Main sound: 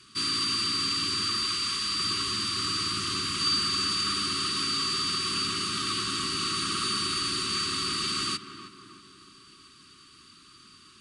power drill